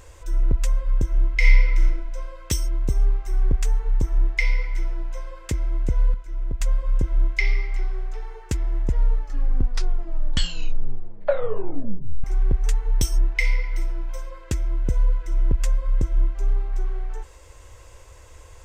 Rap / Hip-hop Loop [2014]
Hope you enjoy, leave feedback please! Created with FL studio using "Trappy Kick - Ollie Ollie" Sawer and a few preset sounds that were included with FL.[August 20, 1:30 am] Florida
2014, Hip-Hop, horror, New, Rap, Trap